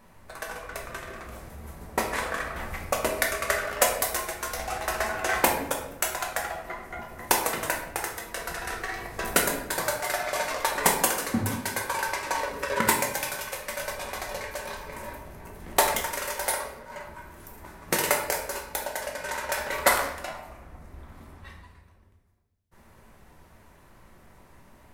Recording of a guy kicking a beer can through the streets of Rotterdam by night